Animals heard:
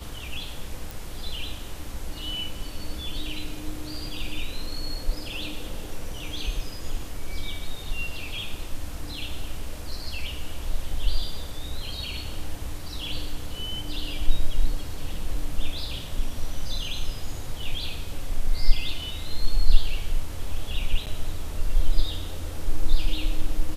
Black-throated Green Warbler, Eastern Wood pewee, Hermit Thrush, Red-eyed Vireo